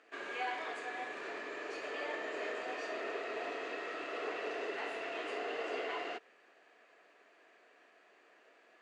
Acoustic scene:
subway